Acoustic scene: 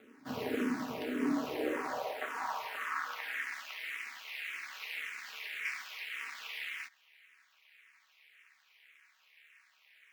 subway station